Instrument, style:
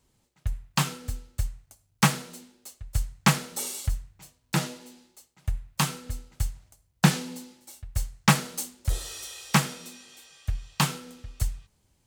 drum kit, soul